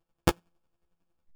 Striking a metal vacuum flask.